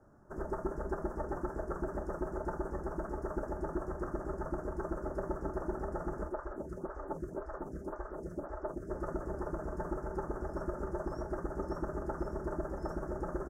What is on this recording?
Alster Ship
a good old Diesel engine of a good old Alster motor ship
motor, engine